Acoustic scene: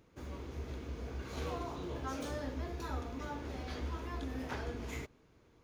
restaurant